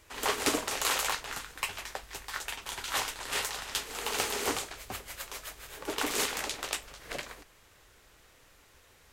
Cardboard Box Wrapping Paper Open Close
Bag, Box, Cardboard, Floor, Paper, Place, Plastic, Unboxing, Wrapping